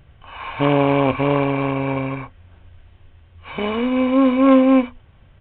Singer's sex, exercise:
male, long tones